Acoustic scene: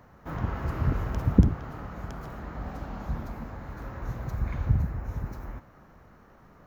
street